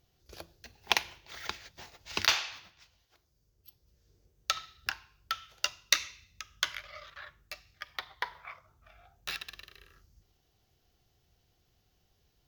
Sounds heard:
cutlery dishes